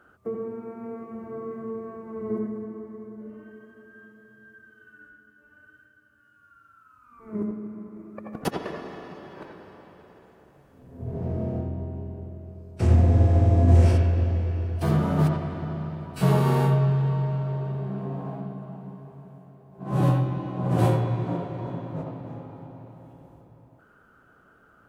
A wacom-tablet live improvisation of a spectral-analysis of single piano notes/noises (as found in my noisepiano-samplepack)
electronic, atmo, kyma, piano, tablet, wacom, live, noise, horndt, blips, blip, marcus, spectral-analysis, improvisation, atmosphere, sound, random